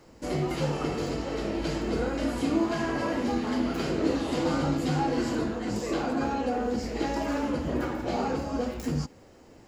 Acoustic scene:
cafe